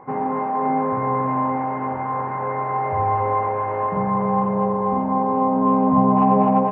Forgotten ChildHood Memories.wav60BPM
Very somber and dark cinematic sound made in ableton.
soundscape, atmosphere, sound, anxious, ambient